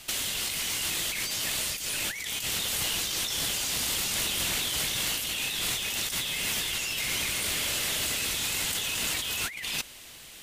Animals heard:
Black-tailed Oriole